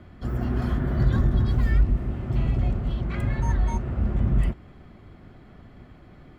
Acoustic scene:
car